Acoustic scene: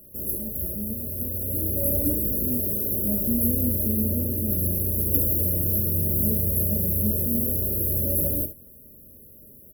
cafe